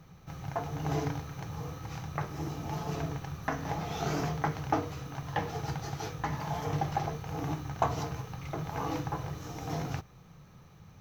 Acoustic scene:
kitchen